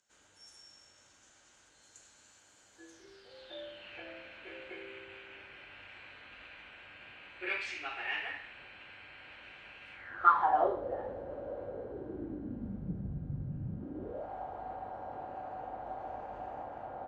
Tren Int. Train Room Tone Inc. Proxima Parada
Esol, Inc, Int, Parada, Proxima, Room, Tone, Train, Tren